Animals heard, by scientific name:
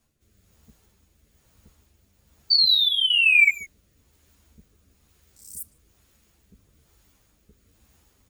Lluciapomaresius stalii